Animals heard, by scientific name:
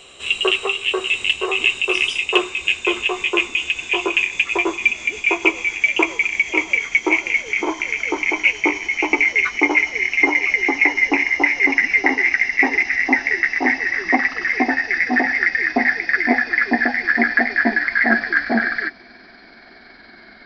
Boana bischoffi, Boana faber, Leptodactylus latrans, Physalaemus cuvieri, Sphaenorhynchus surdus